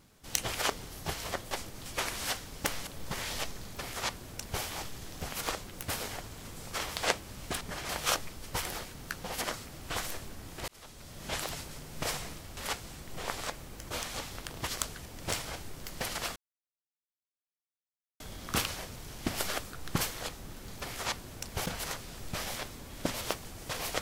carpet 07a leathersandals walk
Walking on carpet: leather sandals. Recorded with a ZOOM H2 in a basement of a house, normalized with Audacity.
footstep, footsteps, steps